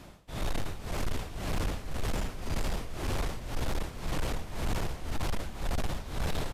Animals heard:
Eastern Wood pewee, Ovenbird